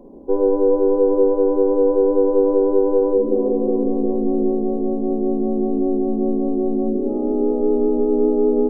Light Pad 1
1/15 in a light pads collection I've pieced together. This one is airy, light, and a bit surreal.
light-pad, space, pad, heavenly